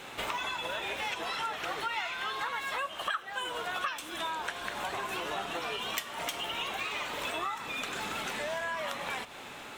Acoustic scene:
park